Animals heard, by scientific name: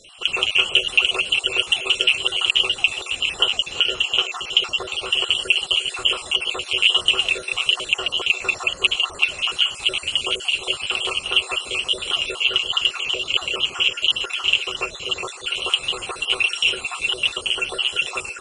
Boana faber, Physalaemus cuvieri, Sphaenorhynchus surdus